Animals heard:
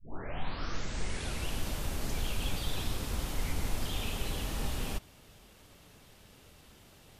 Red-eyed Vireo